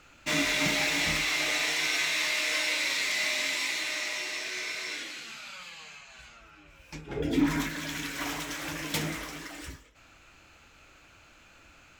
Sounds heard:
toilet flushing, vacuum cleaner